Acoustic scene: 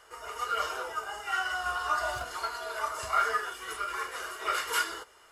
crowded indoor